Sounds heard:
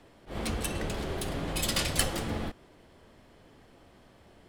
coin (dropping), domestic sounds and home sounds